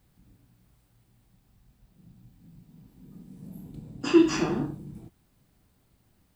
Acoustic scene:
elevator